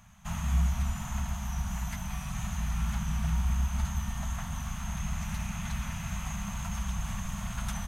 110816- unload steel in langenfeld
16.08.2011: seventeenth day of ethnographic research about truck drivers culture. Langenfeld in Germany. Steel company. Sounds of unloading process.
forklift, bang, steel, creaking, rain, voices, rattle, german, whirr, noise, engine, field-recording